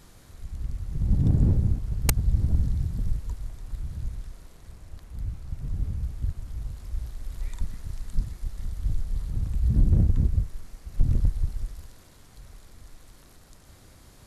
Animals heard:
Mallard